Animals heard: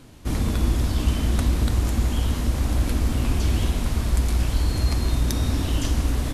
Black-capped Chickadee, Red-eyed Vireo